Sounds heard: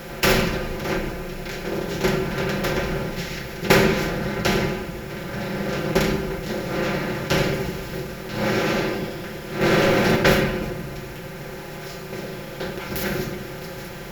wardrobe drawer open close